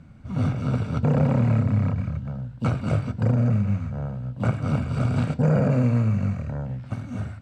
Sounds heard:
growling, dog, domestic animals and pets, animal